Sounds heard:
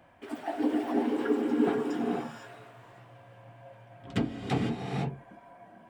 door open close, toilet flushing